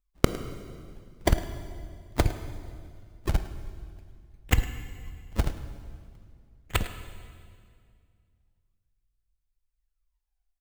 fire flame burn
burn, burning, fire, flame, flames